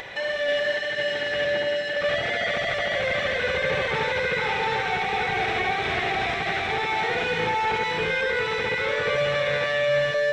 Chopped up pieces of a guitar solo stripped from a multritrack recording of one of my songs. Rogue electric strat clone through Zoom guitar effects.
environmental-sounds-research, solo, electric, guitar